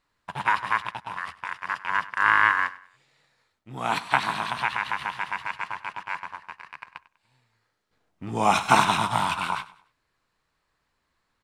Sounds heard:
laughter, human voice